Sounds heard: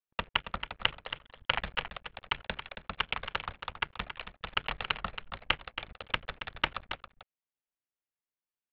typing, domestic sounds and home sounds